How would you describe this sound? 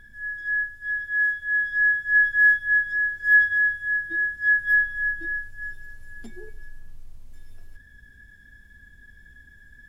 Crystal bowl Ab4 1
A slightly wet crystal bowl rubbed with my finger. Tuned in Ab4. Taça de cristal úmida esfregada com o dedo . Afinada em Ab4